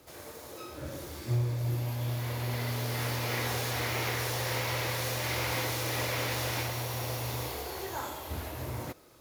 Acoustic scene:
restroom